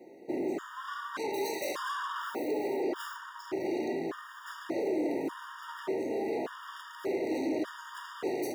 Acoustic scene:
cafe